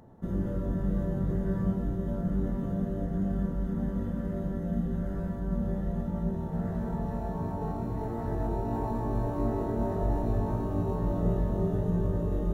Granular Piano 02
Granular processed piano
Experimental, Noise